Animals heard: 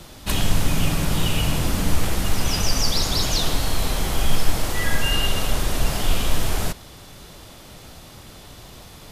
Chestnut-sided Warbler, Eastern Wood pewee, Red-eyed Vireo, Wood Thrush